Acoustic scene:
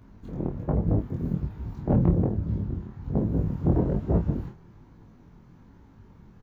street